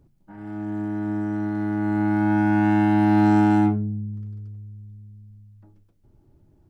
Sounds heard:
bowed string instrument, musical instrument, music